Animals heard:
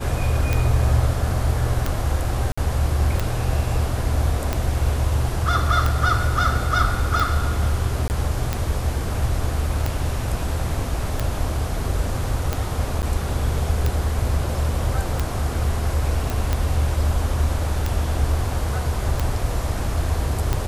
American Crow, Tufted Titmouse